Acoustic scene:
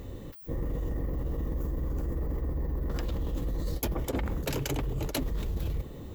car